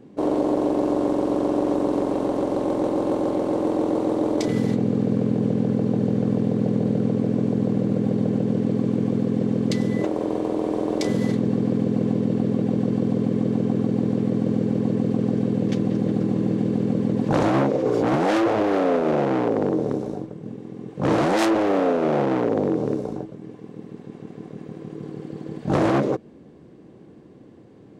Starting engine of bmw m4. revving at the end.
Is this good quality ?